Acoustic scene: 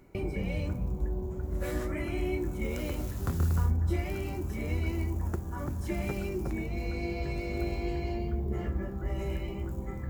car